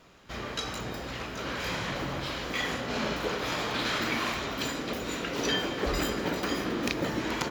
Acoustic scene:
restaurant